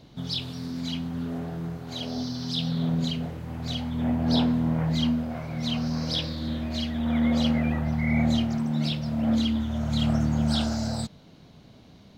Overflying airplane on a background of bird chirps (Starling, House Sparrow, Blackbird). Recorded using Sennheiser MKH60 + MKH30 into Tascam DR-60D MkII - sensitivity set to 'high' -, decoded to mid-side stereo with free Voxengo MS plugin